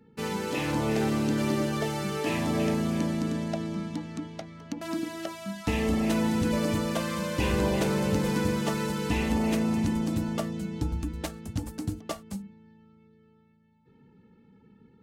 sudden run
A short and simple music track suitable for using as an action soundtrack to an animation!
simple, music, track, free, action, toon, animation, short, orchestra, inspirational, easy, soundtrack, run, strings, fast, sudden, character, cartoon, synth, light